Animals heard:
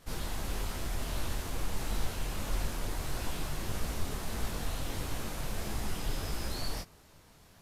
Black-throated Green Warbler, Red-eyed Vireo